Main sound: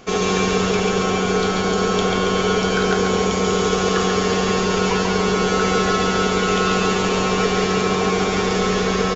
pump